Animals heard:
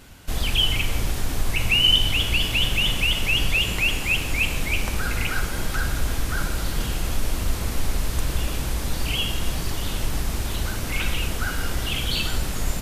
American Crow, Blackburnian Warbler, Great Crested Flycatcher, Red-eyed Vireo